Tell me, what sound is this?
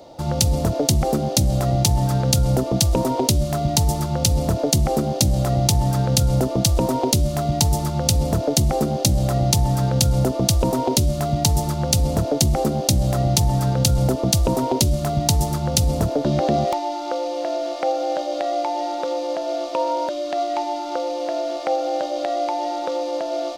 Jingles and Beats music
beats, sound